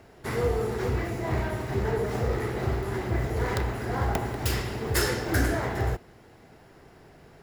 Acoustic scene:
crowded indoor